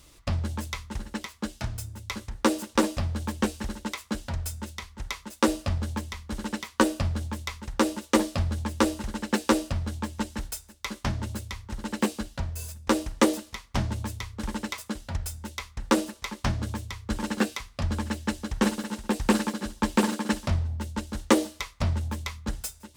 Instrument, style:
drum kit, latin